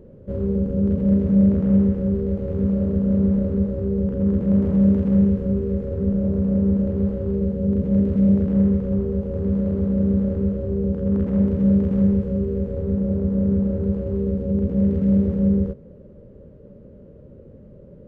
space sound made in fl studio. it is like when a machine working:)
ambience, ambient, atmosphere, dark, deep, digital, drone, electronic, experimental, fx, horror, noise, pad, reverb, sample, sound-effect, space